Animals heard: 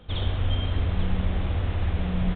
Song Sparrow